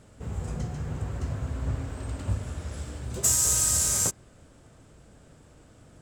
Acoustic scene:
bus